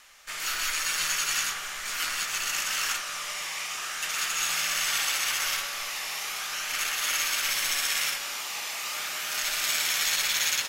A mono field-recording of an angle grinder grinding steel weldmesh on a wooden bench initially, then on a concrete floor. Rode NTG-2 > FEL battery pre-amp > Zoom H2 line in.